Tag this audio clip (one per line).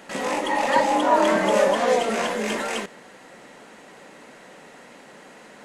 mixing-humans
mixinghumans
sound-painting
toy